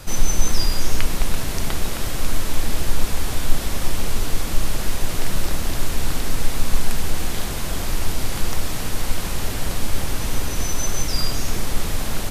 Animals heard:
Black-throated Green Warbler